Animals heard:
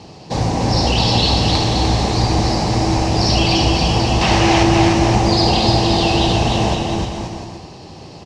Eastern Phoebe, Red-eyed Vireo